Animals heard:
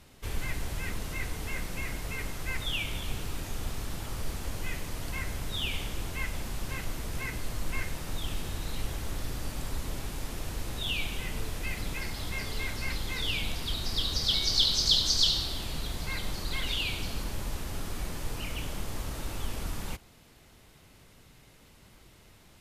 Ovenbird, Red-eyed Vireo, Veery, White-breasted Nuthatch